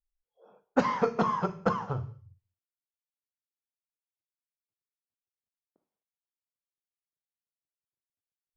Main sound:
cough